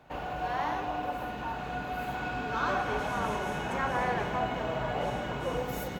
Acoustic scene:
subway station